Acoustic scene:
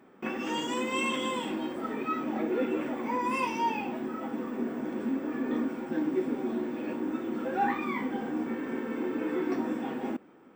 park